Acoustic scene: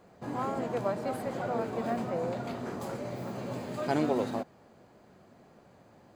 crowded indoor